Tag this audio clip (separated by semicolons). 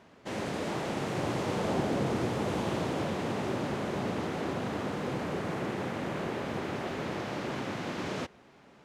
ambient; atmosphere; field-recording; nature; ocean; outside; relaxing; sea; splash; water; waves